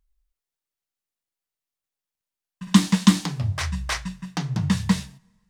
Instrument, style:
drum kit, neworleans